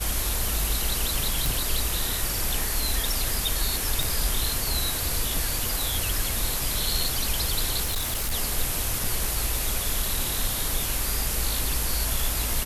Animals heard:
Eurasian Skylark, Hawaii Amakihi